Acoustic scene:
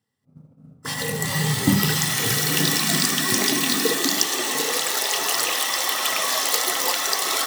restroom